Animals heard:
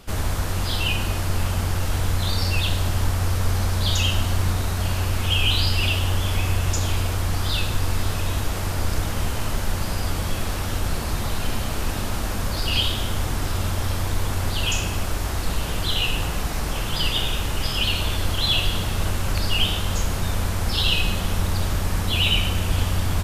Red-eyed Vireo, Scarlet Tanager